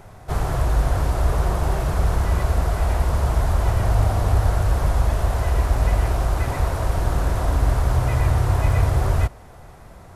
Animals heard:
White-breasted Nuthatch